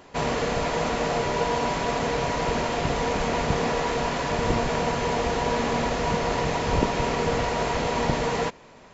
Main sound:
fan